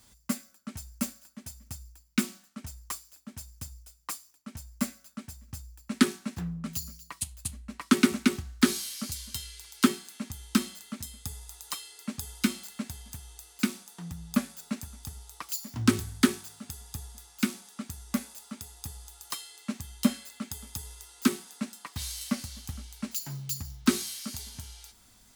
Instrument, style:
drum kit, middleeastern